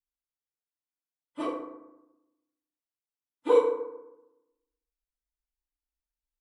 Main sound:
hiccup